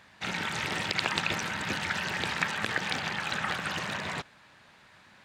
Under the tap
Sound of running/filling/dripping tap as recorded about 15 cm underwater below the surface of the water. Hydrophones were resting in the bottom of a metal sink.
drip, drop, foley, hydrophone, water, wet